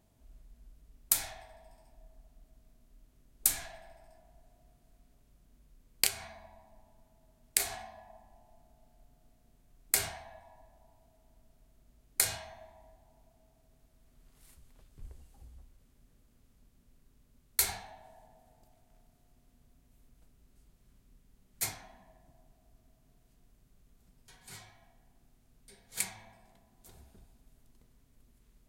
Coathanger on metal cage1
A metal coat hanger striking the cage of a fan but with lower recording sensitivity
clang, dong, metallic, ringing